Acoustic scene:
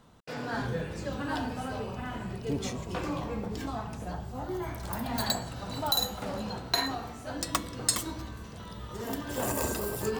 restaurant